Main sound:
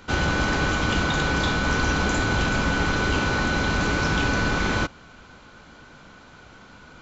pump